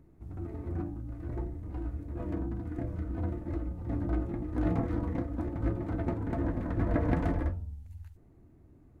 Water jug twirling
Tottering a large Arrowhead water jug on the hardwood floor of the studio. Recorded using a Roland Edirol at the recording studio in CCRMA at Stanford University.
twirl, water-jug, large-container, totter, aip09